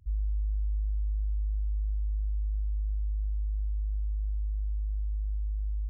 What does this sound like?
More Longer 808
Just a long 808
Drum, Drums, EDM, Electric-Dance-Music, Kick, Sample, Stab